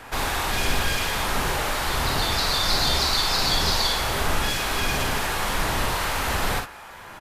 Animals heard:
Blue Jay, Ovenbird